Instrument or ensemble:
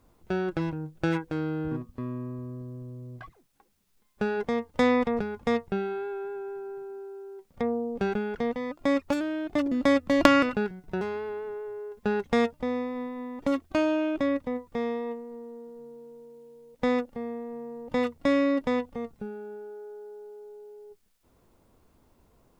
acoustic guitar